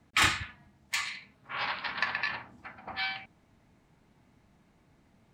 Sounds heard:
squeak